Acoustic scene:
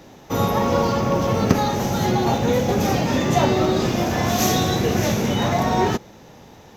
crowded indoor